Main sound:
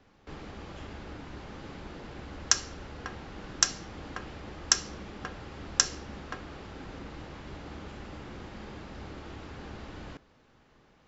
valve